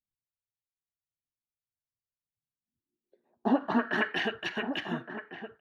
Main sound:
cough